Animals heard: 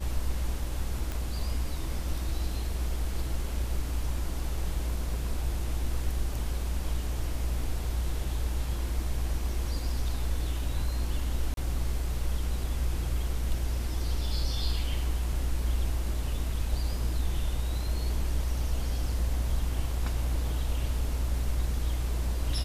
Chestnut-sided Warbler, Eastern Wood pewee, Mourning Warbler, Red-eyed Vireo